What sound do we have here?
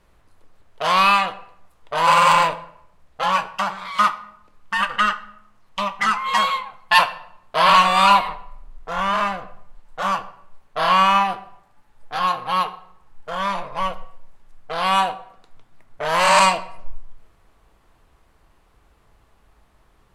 Goose, Korea, Sound
Goose, Korea, Sound